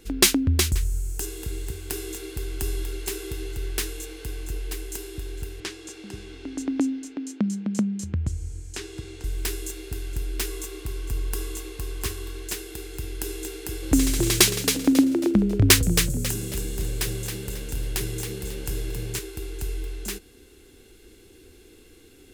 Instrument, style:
drum kit, latin